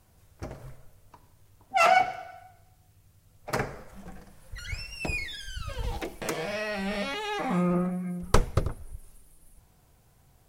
Door Creak
Recorded this while going to the loo in a camping trip. The door was pretty creaky so I decided to record it because it could be a good sound effect. Of course I didn't have any equipment with me so the sound was recorded on my phone, which is why it's a bit echoey and shabby.